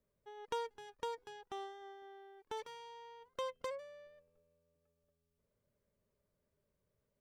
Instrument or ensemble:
acoustic guitar